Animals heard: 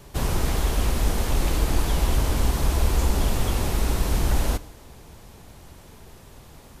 Red-eyed Vireo